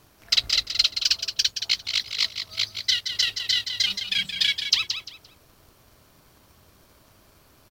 Song of a Reed Warbler (thanks Reinsamba), crystal clear and very close. The bird was two m away inside vegetation but I couldn't see him. In background, Greater Flamingo, insects, a very distant airplane. Recorded near Centro de Visitantes Jose Antonio Valverde (Donana, S Spain) using Sennheiser MKH60 + MKH30 into Shure FP24 and Edirol R09 recorder, decoded to mid/side stereo with Voxengo free VST plugin
birds, ambiance, donana, south-spain, nature, acrocephalus, field-recording, marsh